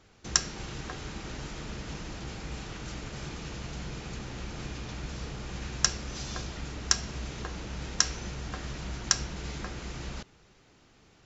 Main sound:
valve